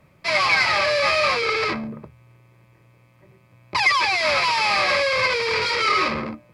Two pick slides from my guitar. Maybe they're both useful but I like the second one more.